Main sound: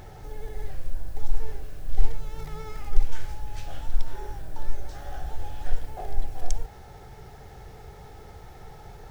mosquito